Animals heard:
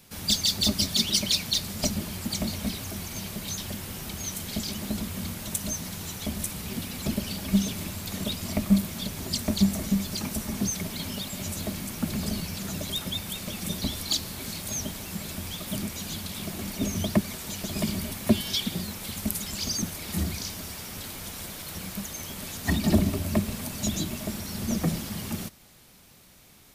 Chestnut Weaver, Gabar Goshawk